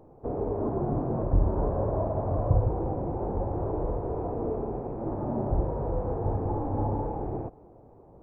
This is actually a recording of me moving around a can of seltzer on a table slowed down 3 octaves.
Recorded on January 15th, 2022.